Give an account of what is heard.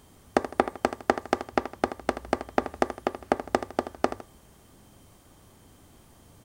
Pisoteo Ansiedad
person trampling axiously
anxiety, rush, trampling